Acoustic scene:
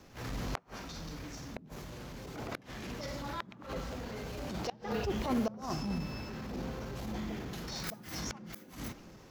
restaurant